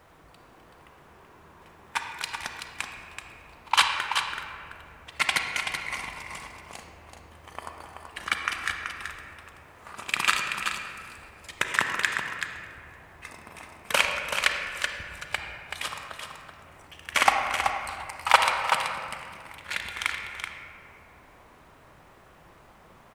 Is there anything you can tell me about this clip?
little spot of ice on a street, in a village in Italy
simply walking on it to record the sound of ice-cracking
Bye
F.